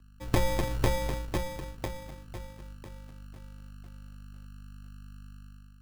ding on a metal cup with added delay